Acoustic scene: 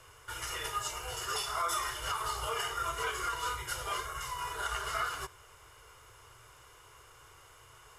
crowded indoor